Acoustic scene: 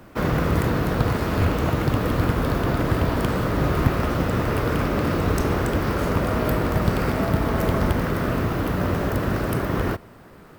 residential area